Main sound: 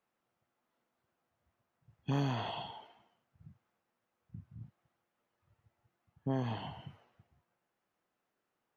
sigh